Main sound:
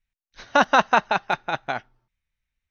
laughter